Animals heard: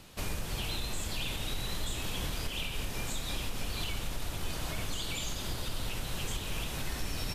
Black-throated Green Warbler, Eastern Wood pewee, Red-eyed Vireo, Unknown Mammal